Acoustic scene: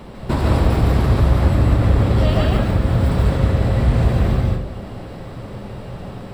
residential area